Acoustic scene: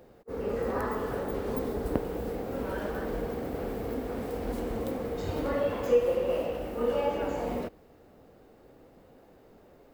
subway station